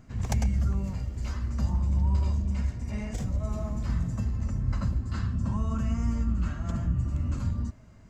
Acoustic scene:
car